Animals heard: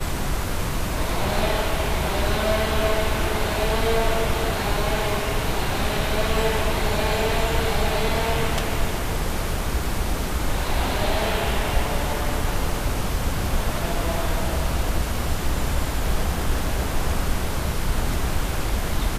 Golden-crowned Kinglet